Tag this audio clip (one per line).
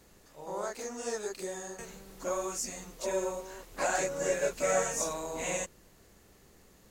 acapella
acoustic-guitar
bass
beat
drum-beat
drums
Folk
free
guitar
harmony
indie
Indie-folk
loop
looping
loops
melody
original-music
percussion
piano
rock
samples
sounds
synth
vocal-loops
voice
whistle